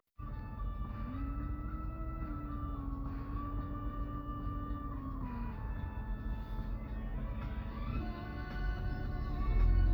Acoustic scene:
car